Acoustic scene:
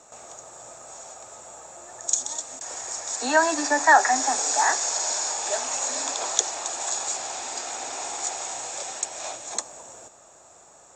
car